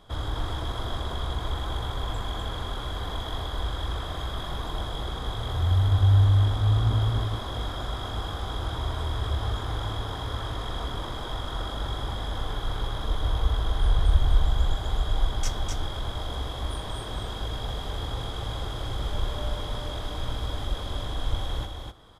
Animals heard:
Black-capped Chickadee, Gray Catbird, unidentified bird